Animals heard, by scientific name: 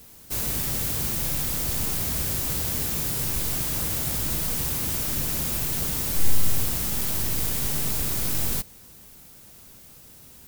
Poecilimon luschani